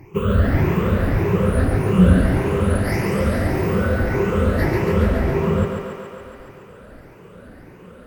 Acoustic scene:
bus